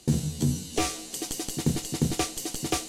A mangled Amen breakbeat